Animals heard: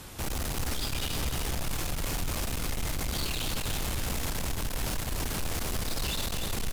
Red-eyed Vireo